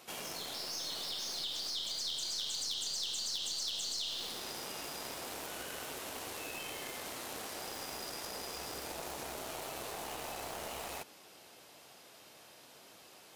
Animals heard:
American Robin, Blue Jay, Common Yellowthroat, Dark-eyed Junco, Ovenbird, Wood Thrush